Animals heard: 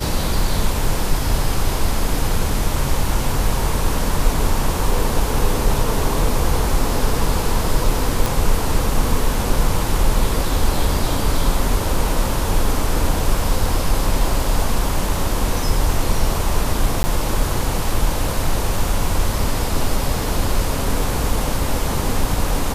Brown Creeper, Dark-eyed Junco, Ovenbird